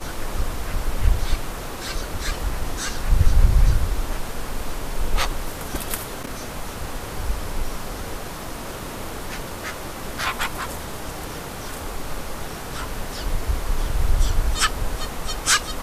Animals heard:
Steller's Jay